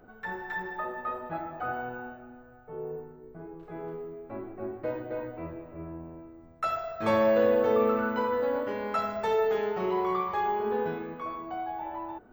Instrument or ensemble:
solo piano